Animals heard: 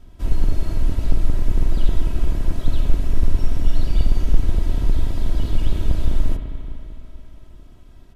Black-throated Green Warbler, Ovenbird, Red-eyed Vireo